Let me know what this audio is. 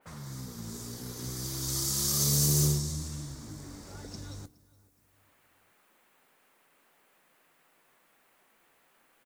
small car driving fast
ambient, driving, field-recording